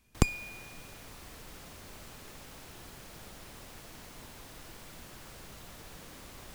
Recording of me plucking the strings on the headstock of my cheap Rogue guitar. Recorded direct to PC with a RadioShack clip on condenser mic.
pluck, guitar, headstock, electric, string